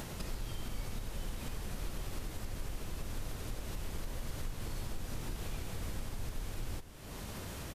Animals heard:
Hermit Thrush, Ovenbird